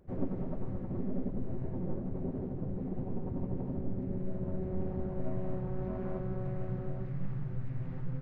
Massive drop
Big sting that peacefully concludes
filtered, slowing, mechanical, down, vast